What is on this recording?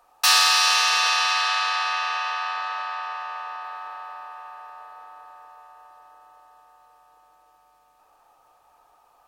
Evolver cymbal 2
closed, dave, dsi, evolver, hihat, metallic, smith